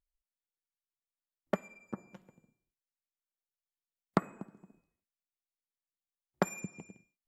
Heavy Key Drop On Carpet multiple
Heavy metal key dropped onto floor